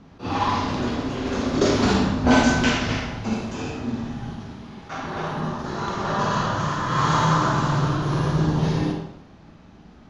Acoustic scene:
elevator